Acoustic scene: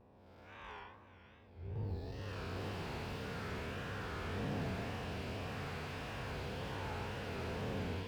kitchen